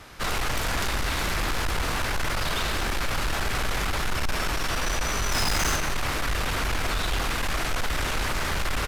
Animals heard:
Black-throated Green Warbler, Red-eyed Vireo